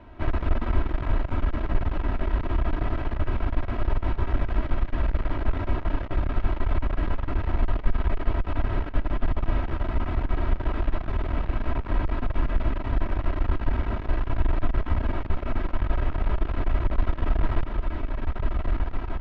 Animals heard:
Cedar Waxwing, Golden-crowned Kinglet